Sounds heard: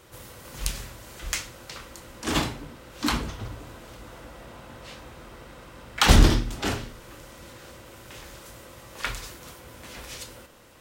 footsteps, window open close